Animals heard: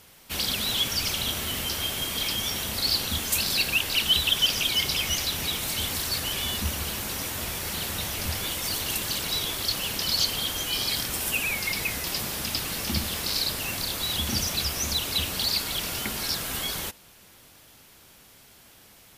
Brimstone Canary